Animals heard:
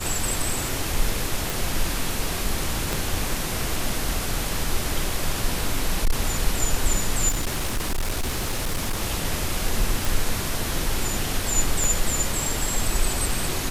Golden-crowned Kinglet, Red-breasted Nuthatch